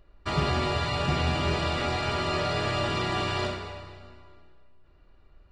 So I decided to create a few failure samples on a music-making program called Musescore. These are for big whopper failures and are very dramatic - they may also be used for a scary event in a film or play. It includes a short buildup and a loud dissonant chord at the end to create suspense and horror. For this project I used violins, violas, cellos, double basses, timpani, cymbals and brass. Enjoy!
big, drama, dramatic, error, fail, failure, game-over, horror, loss, mistake, negative, orchestral, scary, whopper, wrong